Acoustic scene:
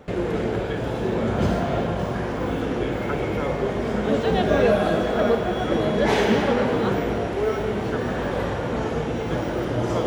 crowded indoor